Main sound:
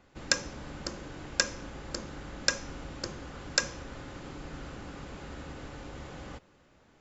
valve